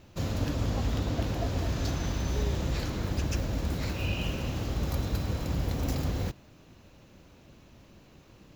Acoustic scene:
residential area